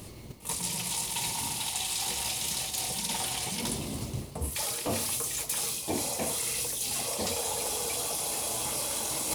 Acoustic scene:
kitchen